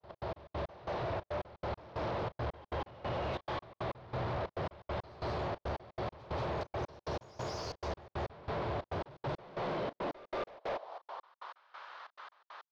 squirrel monkeys02
Squirrel monkeys calling and moving around in their indoor exhibit. Spider monkey screaming in the background. Recorded with a Zoom H2.
field-recording, monkey, primate, rainforest, squeak, squirrel-monkey, zoo